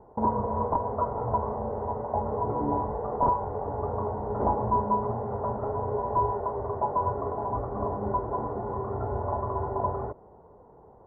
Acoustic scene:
restroom